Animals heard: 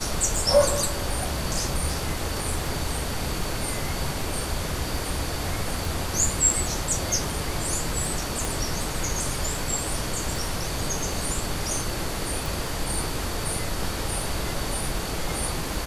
Chestnut-capped Brushfinch